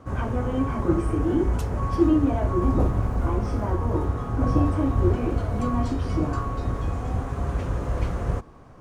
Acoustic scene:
subway